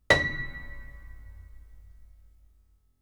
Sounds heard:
piano, keyboard (musical), musical instrument, music